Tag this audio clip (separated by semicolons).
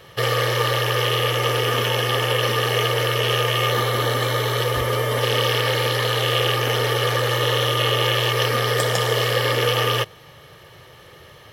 disk; drive; hard; hdd; machine; motor; rattle; seagate